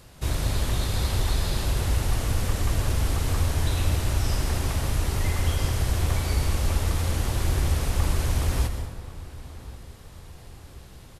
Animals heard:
Gray Catbird